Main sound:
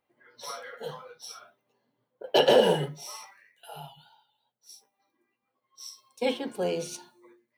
sniff